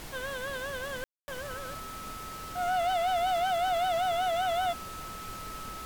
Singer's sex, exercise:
female, long tones